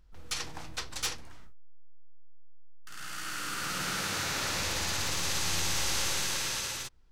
Click Clack and Delay
Click clack of a broken plastic Nerf Gun. But then... an experiment, multiple delay effects, making it sound like some mechanical-magical cloud.
Recorded with Zoom H2. Edited with Audacity.
clack, click, delay, effect, epic, plastic, sound